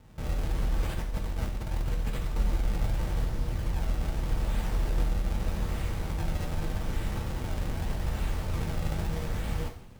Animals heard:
Magnolia Warbler